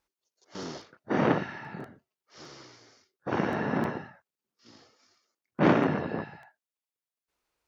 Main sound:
sigh